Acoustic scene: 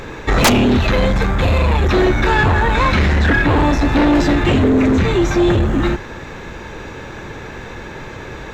car